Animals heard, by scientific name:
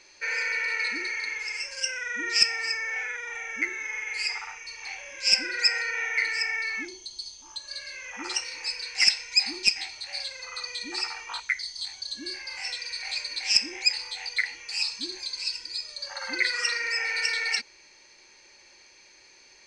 Boana raniceps, Dendropsophus minutus, Dendropsophus nanus, Leptodactylus labyrinthicus, Phyllomedusa sauvagii, Physalaemus albonotatus, Pithecopus azureus, Scinax fuscovarius